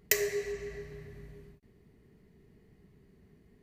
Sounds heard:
dishes and pots and pans, domestic sounds and home sounds